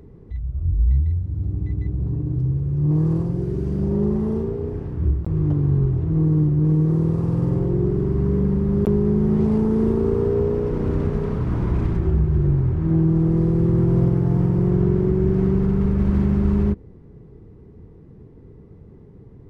Sound of a Mustang GT500. Recorded on the Roland R4 PRO with Sennheiser MKH60.
car, drive, engine, fast, GT500, mkh60, mustang, passing-by, starting, stopping